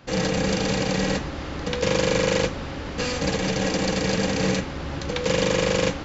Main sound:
slide rail